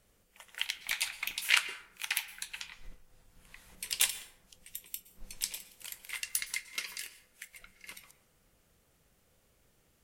revolver clicks 03
Random revolver clicks from a Colt 45 and a Colt Navy replica.